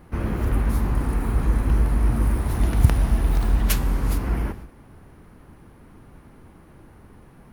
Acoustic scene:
residential area